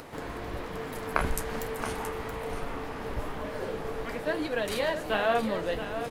amsterdam drone 1
Drone coming from a huge car-park ventilation system at Museumplein in Amsterdam.
After recording the drone, I turned 180º and I went towards the Stedelijk Museum.
Recorded with a zoom h1n.
amsterdam, drone, field-recording, hypnotic, real, soundscape, ventilation